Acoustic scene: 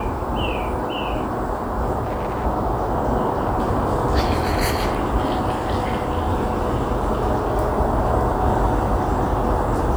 park